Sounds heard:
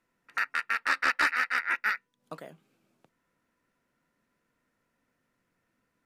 laughter, human voice